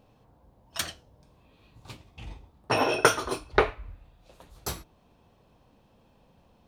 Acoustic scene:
kitchen